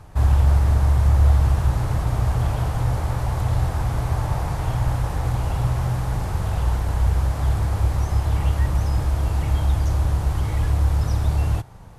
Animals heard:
Gray Catbird